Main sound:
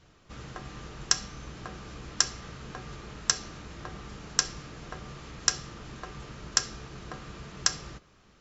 valve